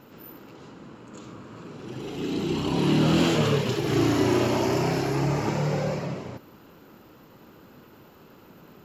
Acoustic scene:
street